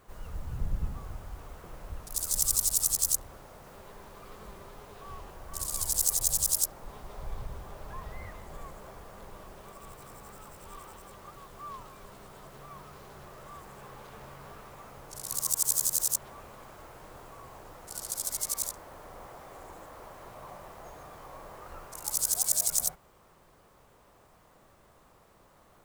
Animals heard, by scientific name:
Chorthippus binotatus